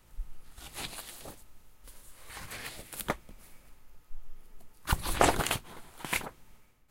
Paper Sketchbook Page Flips 1
Flipping through the pages of a heavy stock paper sketchbook.